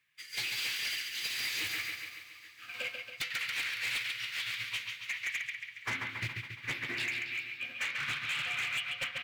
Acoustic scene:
restroom